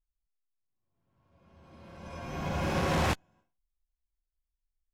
Made for scene transitions in mind. Sounds made in Kontakt and processed through Alchemy.
film, fx, horror